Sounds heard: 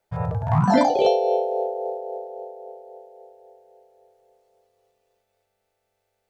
keyboard (musical), musical instrument, music